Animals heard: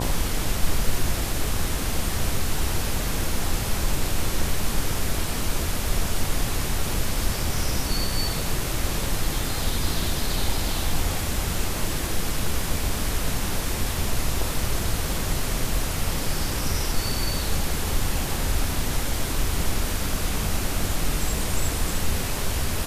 Black-and-white Warbler, Black-throated Green Warbler, Ovenbird